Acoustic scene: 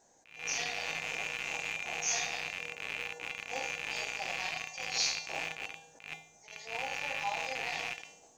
subway